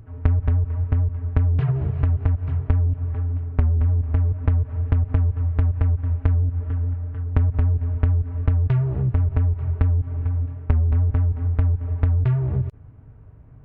boom bass loop 135 1
acid, bass, bassline, booming, buzz, dub, electro, loop